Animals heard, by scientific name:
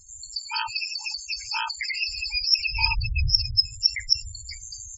Dendropsophus minutus, Dendropsophus nanus, Pithecopus azureus, Scinax fuscovarius